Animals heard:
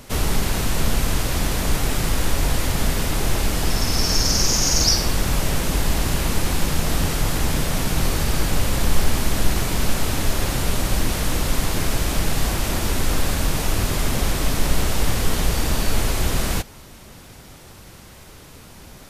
Northern Parula